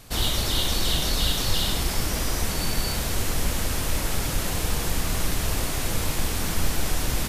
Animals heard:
Black-throated Green Warbler, Ovenbird